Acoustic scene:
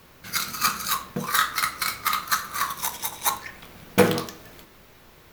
restroom